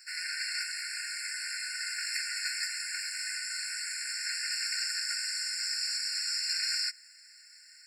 tube radio shortwave longwave noise interference lightning strikes
Listening to the shortwave during a thunder storm, you can hear the lightning strikes introduce short static noises to the signal, captured on an old tube radio with a long antenna.